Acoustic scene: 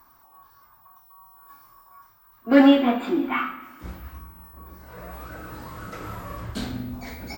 elevator